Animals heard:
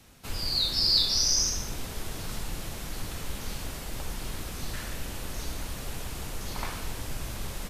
Black-throated Blue Warbler, Least Flycatcher